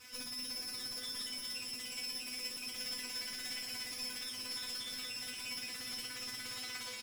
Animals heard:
White Helmetshrike